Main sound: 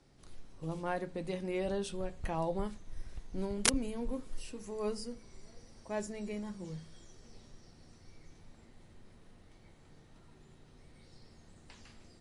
rain